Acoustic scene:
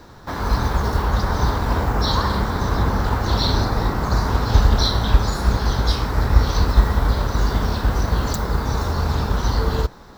park